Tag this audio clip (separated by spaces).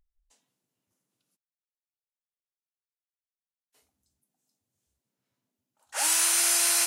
battery-drill block-plane building carpentry construction crosscut cutting drill drilling field-recording foley hand-tools joinery plane ripping saw sawing sfx sound sound-effects tape-measure tenon-saw tools wood-plane woodwork workshop